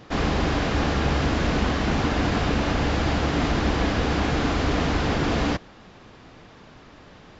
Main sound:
fan